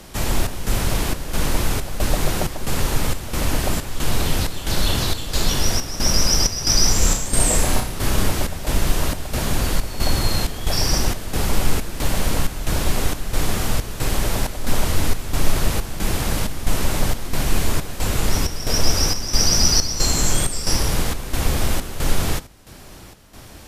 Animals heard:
Black-throated Green Warbler, Blackburnian Warbler, Ovenbird